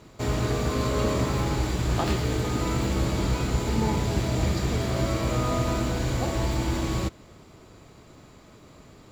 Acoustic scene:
cafe